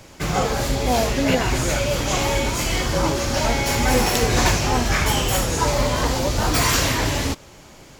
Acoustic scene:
restaurant